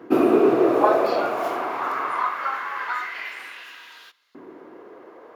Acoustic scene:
subway